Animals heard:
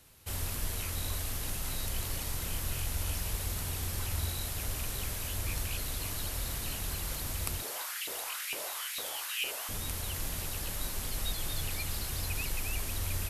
Eurasian Skylark, Hawaii Amakihi